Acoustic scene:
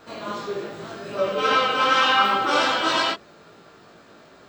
subway station